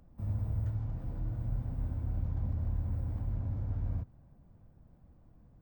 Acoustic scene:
bus